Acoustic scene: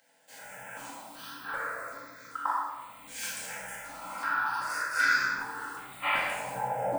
elevator